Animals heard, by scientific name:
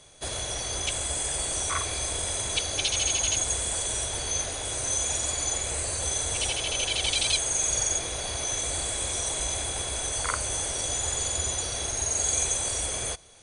Phyllomedusa distincta, Scinax rizibilis